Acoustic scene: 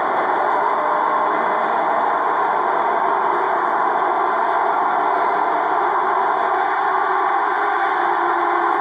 subway